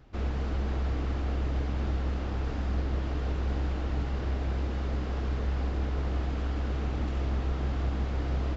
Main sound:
fan